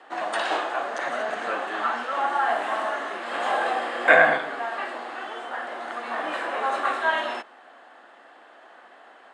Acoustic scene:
crowded indoor